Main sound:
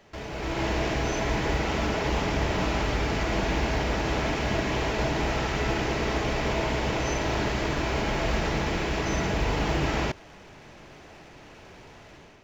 fan